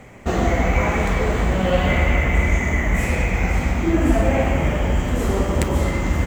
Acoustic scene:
subway station